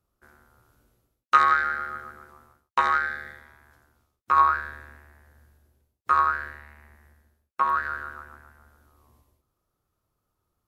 A couple of 'boing' sounds made using a jawharp.